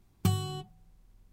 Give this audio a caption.
Plucked notes on a Yamaha Acoustic Guitar recorded with my faithful cheapo clip on condenser microphone (soon to be replaced). This will be the first in a new series of acoustic guitar chords. Check back for updates.
guitar, acoustic, finger-pick, pluck